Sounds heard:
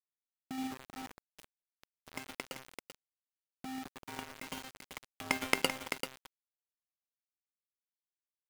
phone ringing